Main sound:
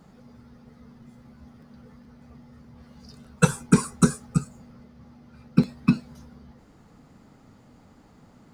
cough